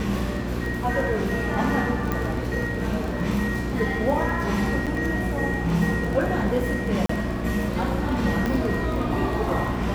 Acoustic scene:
cafe